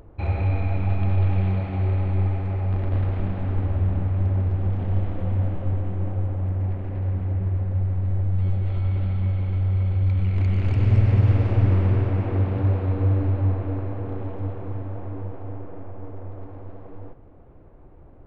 Drone OminousDistortion
A dark rumbly drone with intermittent higher frequency elements, all with a distorted flavor. Made with Native Instruments' Metaphysical Function.
Note: you may hear squeaking sounds or other artifacts in the compressed online preview. The file you download will not have these issues.
drone, low, distortion, suspense, dark, scary, horror, rumble, deep, ominous, sci-fi, thriller